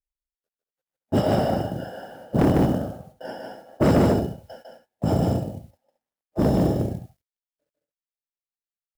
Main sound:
sigh